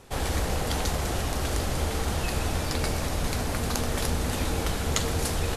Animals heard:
unidentified bird